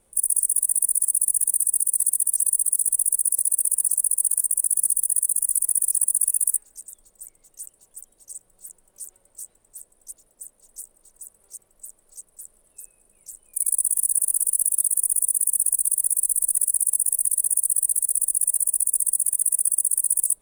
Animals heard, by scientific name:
Tettigonia viridissima